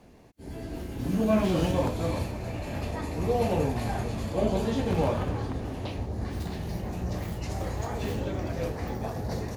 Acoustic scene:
crowded indoor